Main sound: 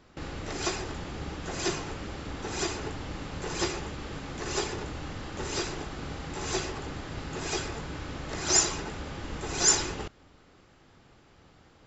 slide rail